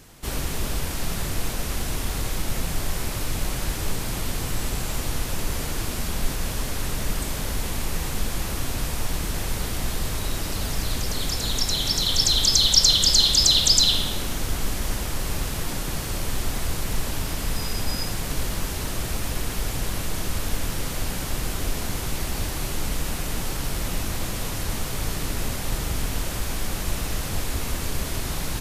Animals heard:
Black-throated Green Warbler, Golden-crowned Kinglet, Ovenbird